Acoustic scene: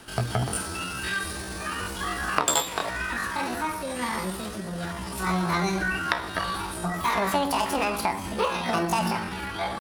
restaurant